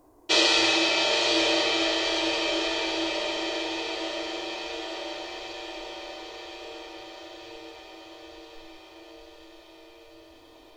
One-shot from Versilian Studios Chamber Orchestra 2: Community Edition sampling project.
Instrument: Percussion
Note: D#3
Midi note: 51
Midi velocity (center): 3197
Room type: Large Auditorium
Microphone: 2x Rode NT1-A spaced pair, AT Pro 37's overhead, sE2200aII close
Performer: Justin B. Belanger
midi-note-51, dsharp3